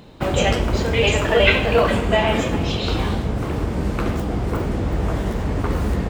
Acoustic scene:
subway station